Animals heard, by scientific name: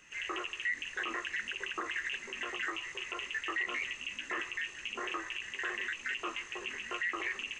Boana bischoffi, Boana faber, Leptodactylus latrans, Sphaenorhynchus surdus